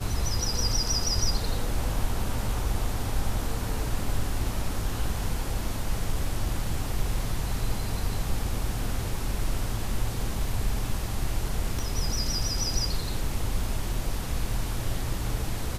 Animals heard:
Mourning Dove, Yellow-rumped Warbler